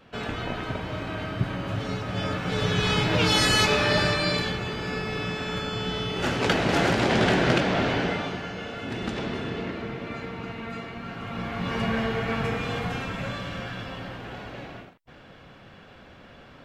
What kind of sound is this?
3 goals (Brazil-Croatia)
football noise freaks in brazil.
device: Canon G1x with tripod at home